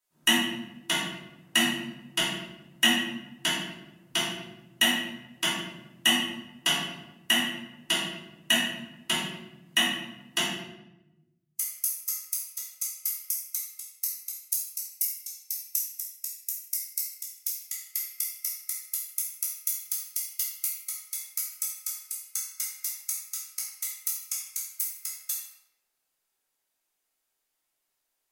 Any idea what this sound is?
Clock ticking
Selection of old clocks. all recorded in our own studio. Recording date december 2010
ambience, antique, clock, clockwork, grandfather-clock, loopable, mechanical, mechanism, old, pendulum, ticking, ticks, toy, wind-up